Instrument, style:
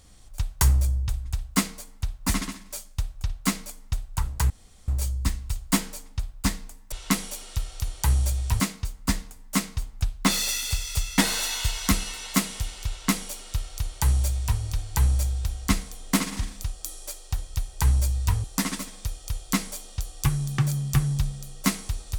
drum kit, latin